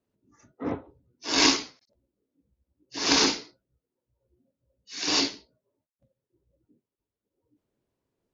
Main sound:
sneeze